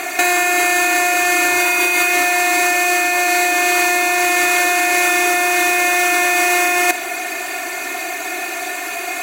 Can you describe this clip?
(CAUTION: Adjust volume before playing this sound!)
A separate sound clip from "Dumpster_Press_2" mostly rendered as the end when the machine is starting up and begins to crush the garbage.